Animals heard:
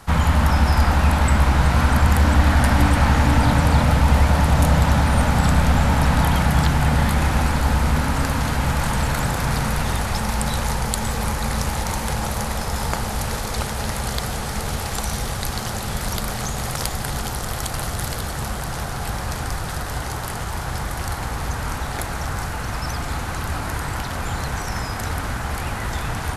Gray Catbird